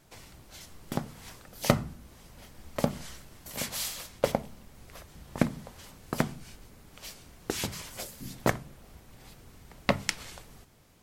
ceramic 13b sportshoes shuffle tap threshold
Shuffling on ceramic tiles: sport shoes. Recorded with a ZOOM H2 in a bathroom of a house, normalized with Audacity.